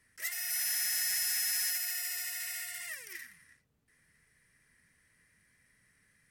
Toys-Borken RC Helicopter-15
The sound of a broken toy helicopter trying its best.
broken, buzz, gear, helicopter, machine, motor, toy, whir